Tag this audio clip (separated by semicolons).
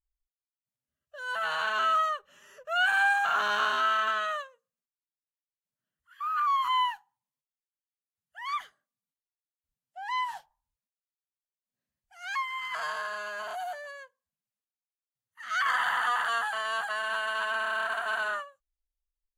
adpp; cry; fear; Female; grief; pain; panic; scream; shout; woman; yell